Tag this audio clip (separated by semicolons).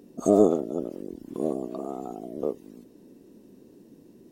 foley; human; tummy; tummy-grumble